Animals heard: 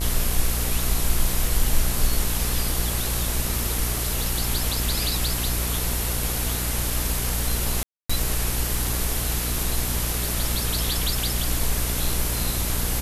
Eurasian Skylark, Hawaii Amakihi